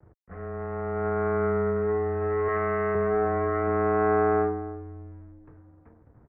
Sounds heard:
bowed string instrument, musical instrument, music